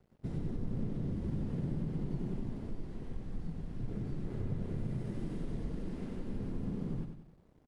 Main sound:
waves